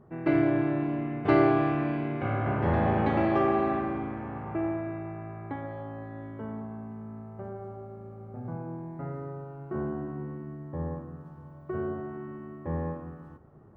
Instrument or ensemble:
solo piano